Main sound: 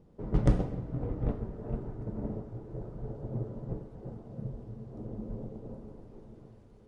thunder